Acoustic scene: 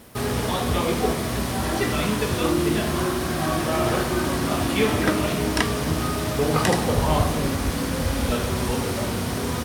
restaurant